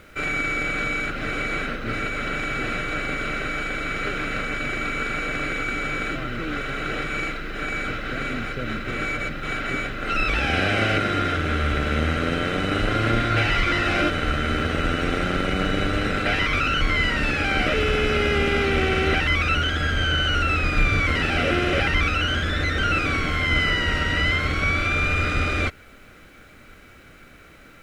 This was a strange discovery.
I discovered that my car, when AM is set to 540, picks up noise from acceleration.
The EMI is inverse to the pressure i put on the accelerator. Therefore, when i accelerate, the tone moves down.
This is a recording i made driving home from work. I used my ZOOM H4 with the built in stereo mic built in.
am, car, emi, motor, noise, radio, speaker, static